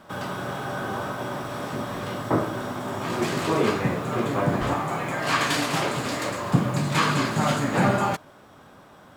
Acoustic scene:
cafe